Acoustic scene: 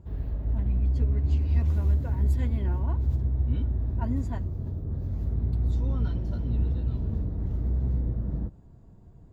car